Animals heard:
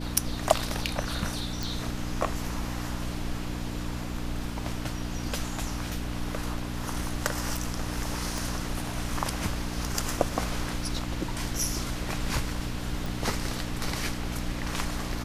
American Redstart, Ovenbird